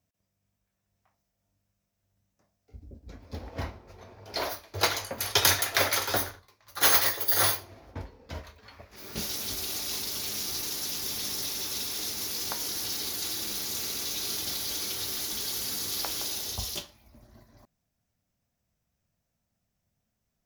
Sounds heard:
cutlery dishes, running water, wardrobe drawer open close